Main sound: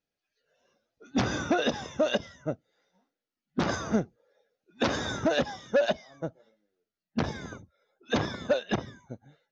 cough